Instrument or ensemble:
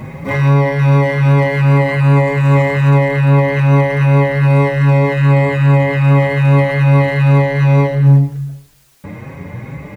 cello